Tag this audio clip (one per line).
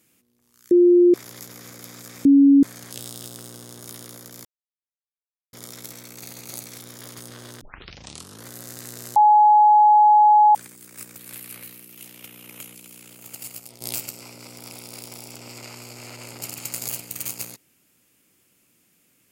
sizzling
zap
electricity
electric
shock
high-voltage
spark
electrical
water
sparks